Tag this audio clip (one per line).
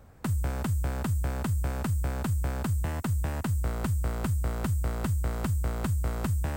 beat
hard
hardtrance
trance